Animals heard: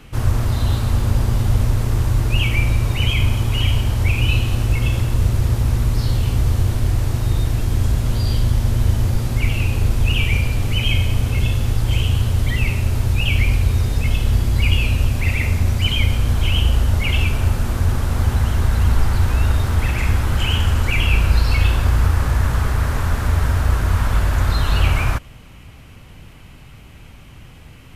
American Robin, Red-eyed Vireo